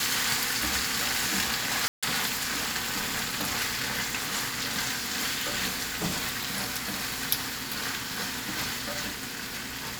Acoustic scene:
kitchen